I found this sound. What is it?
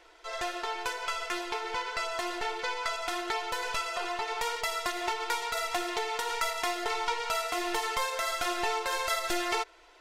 key arp loop 135
cool arp synth
arp, arpeggiated, arpeggio, synth, synthesizer